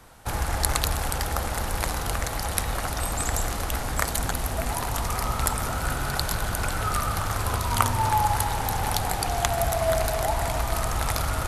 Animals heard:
Black-capped Chickadee